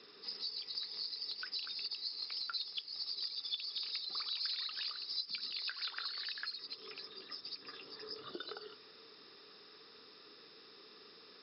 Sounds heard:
trickle and dribble, sink (filling or washing), pour, liquid, domestic sounds and home sounds